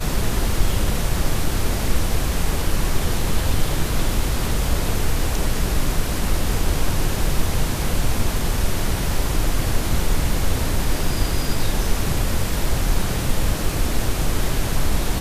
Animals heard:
Black-throated Green Warbler